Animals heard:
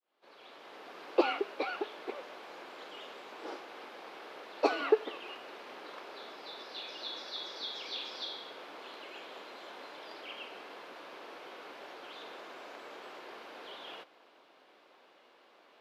Blackburnian Warbler, Ovenbird, Red-eyed Vireo